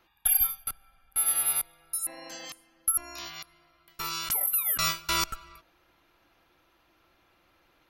Alien UFO blip bleep blast ray radar satellite tech space electronic synth
Alien tech sounds in separate wave forms, to splice up or use consecutively as recorded.
"Raiders of the Lost Clam!!!" uses freesoundorg sounds!
command, freaky, horror, Luke, score, solo, star, trek, wars